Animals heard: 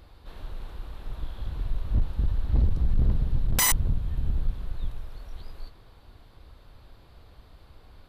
Eurasian Skylark